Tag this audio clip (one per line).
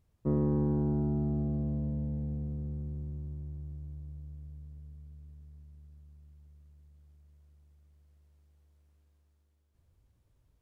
electric
e-piano